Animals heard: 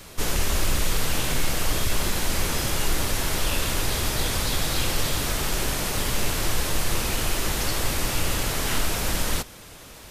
Hermit Thrush, Ovenbird, Red-eyed Vireo